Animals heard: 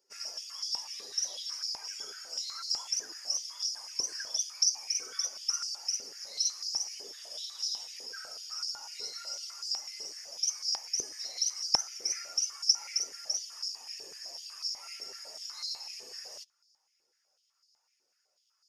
Black-capped Becard, Dusky-capped Greenlet, Gray Antbird, Purple-throated Fruitcrow, Thrush-like Wren, White-throated Toucan, White-throated Woodpecker